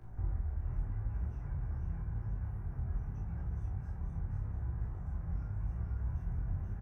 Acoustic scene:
car